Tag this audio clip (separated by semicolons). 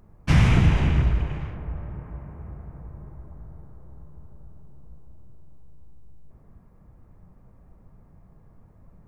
Lightening; Rain; Crack; Thunder; Torrent; Electrical; Sky; Bolt